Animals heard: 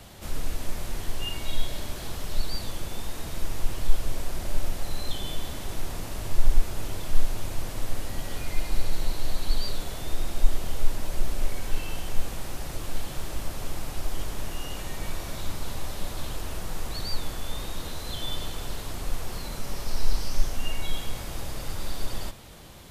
Black-throated Blue Warbler, Eastern Wood pewee, Ovenbird, Pine Warbler, Wood Thrush